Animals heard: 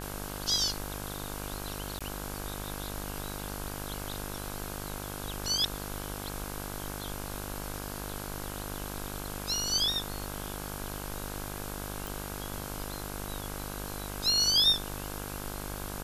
Eurasian Skylark, Hawaii Amakihi